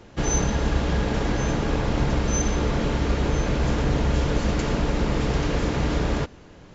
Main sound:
fan